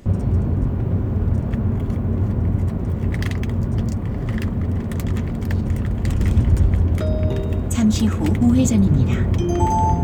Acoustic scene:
car